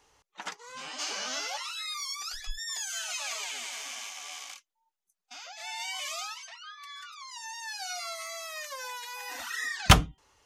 An office door in dire need of some oil. Opening and closing.